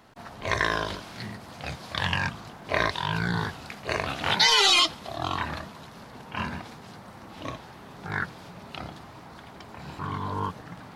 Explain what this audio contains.
Pigs oinking on a farm. The sound of a nearby street is audible in the background. Recorded with a FlashMic.
Field-Recording, Pigs, Animals, Farm